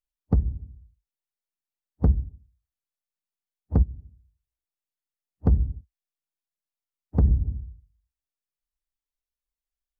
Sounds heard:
thump and thud